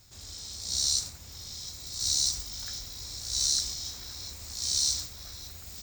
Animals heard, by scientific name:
Neotibicen robinsonianus